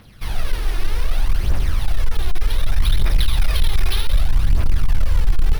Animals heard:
Ovenbird